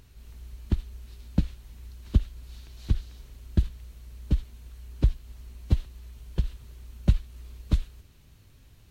Footsteps, patting
Me patting my hand on a couch cushion. Thought it sounded kinda like foot steps
couch, cushion, feet, foot, footstep, footsteps, ground, pat, patting, pillow, plod, step, steps, thud, thump, velour, walk, walking